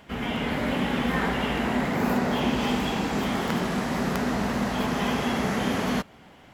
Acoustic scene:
subway station